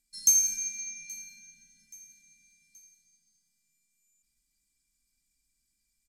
Playing Sample Science glockenspiel. It sounds like winter.